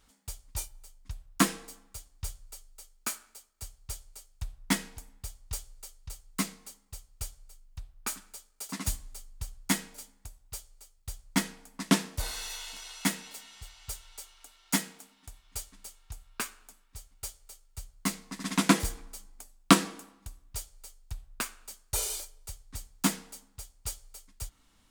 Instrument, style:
drum kit, blues